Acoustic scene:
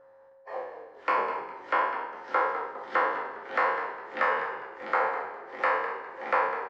kitchen